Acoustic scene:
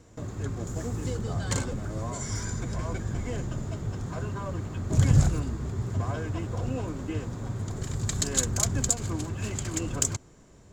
car